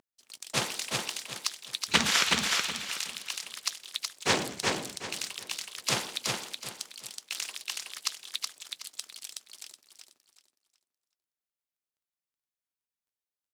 Gore Rain
A lot of fruit died to make this sound. Ever have a whale explode and need the sound of flesh falling from the sky? Maybe you had an adventurer who was turned into mince meat above your heads. Regardless of the fact, you never thought you would need to search this on the internet but here you are. Enjoy!